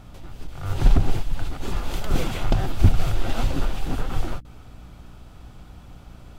Wiggling in seat MOVEPress
Harsh rappid movement on a seat.
movement, noise, seat